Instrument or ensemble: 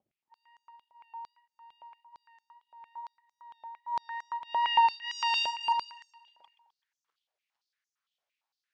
accordion